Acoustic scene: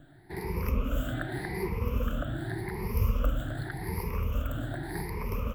residential area